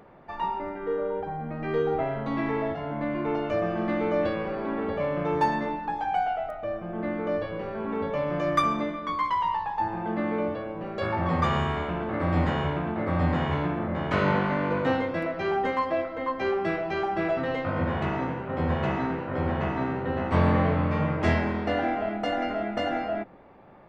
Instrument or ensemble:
solo piano